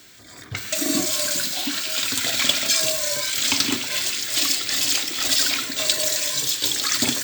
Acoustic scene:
kitchen